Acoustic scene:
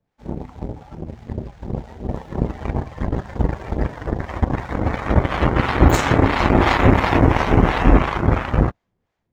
street